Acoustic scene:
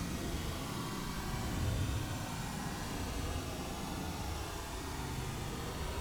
residential area